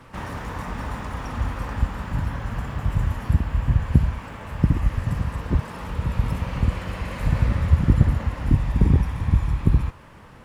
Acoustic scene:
street